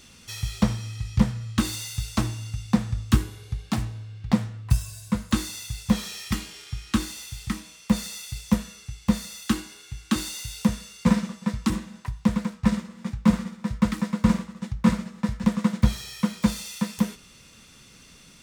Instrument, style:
drum kit, jazz